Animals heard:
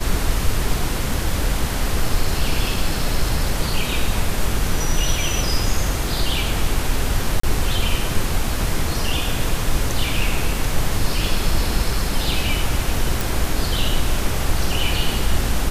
Black-throated Green Warbler, Pine Warbler, Red-eyed Vireo